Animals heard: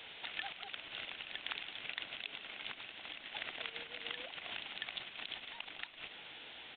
Hawaiian Petrel